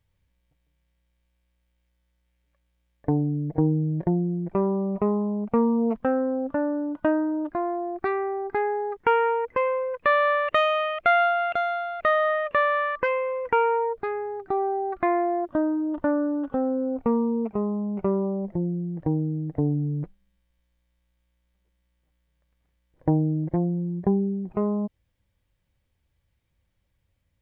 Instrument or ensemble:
electric guitar